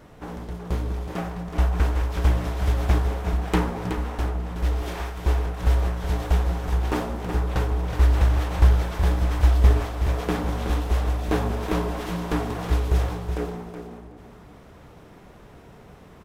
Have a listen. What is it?
impro binaire 140
4/4 daf impro with rode NT4 mic, presonus preamp